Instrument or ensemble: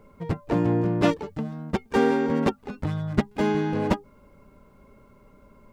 acoustic guitar